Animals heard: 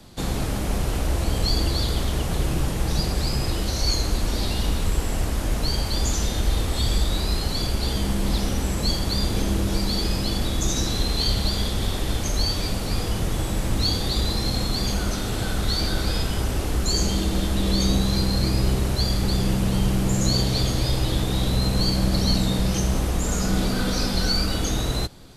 American Goldfinch, Black-capped Chickadee, Eastern Wood-Pewee